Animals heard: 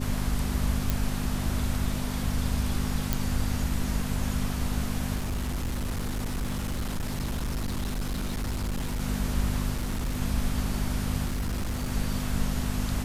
Black-throated Green Warbler, Common Yellowthroat